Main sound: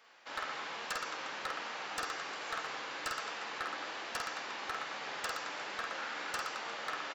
valve